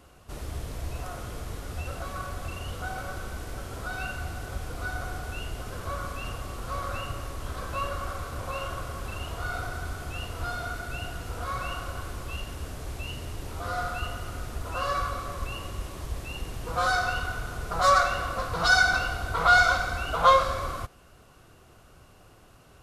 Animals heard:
Canada Goose